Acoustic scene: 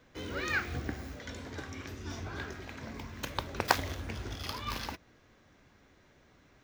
park